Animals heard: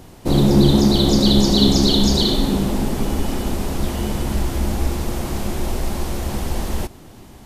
Ovenbird, Red-breasted Nuthatch